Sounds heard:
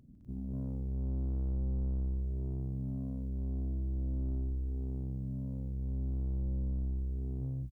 keyboard (musical), musical instrument, music